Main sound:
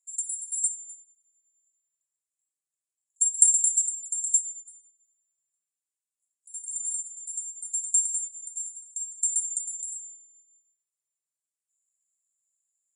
bell